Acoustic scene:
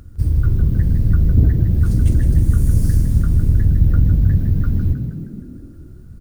car